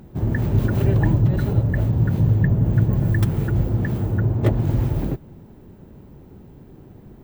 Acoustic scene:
car